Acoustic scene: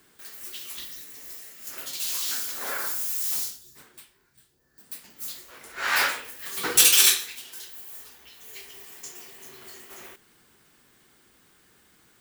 restroom